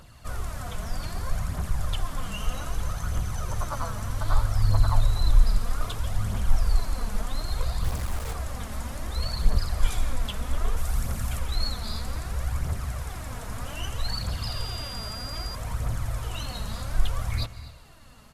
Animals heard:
Common Grackle, Eastern Phoebe, Red-winged Blackbird, unidentified bird